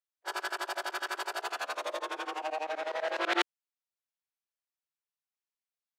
Transformer Transition
This sound is similar to the sound effects from the transformers movies.
Cool, From, HD, Movie, NIce, Robotic, Robots, Sound, Transformer, Transformers, Transitions